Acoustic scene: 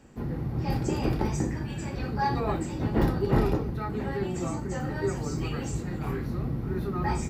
subway